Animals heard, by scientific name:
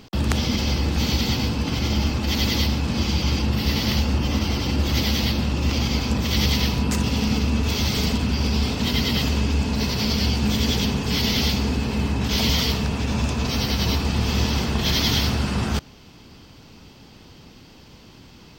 Pterophylla camellifolia